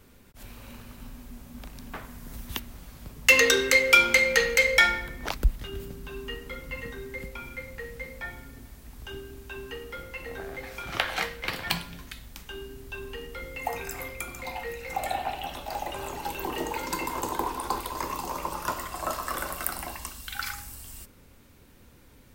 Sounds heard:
phone ringing, running water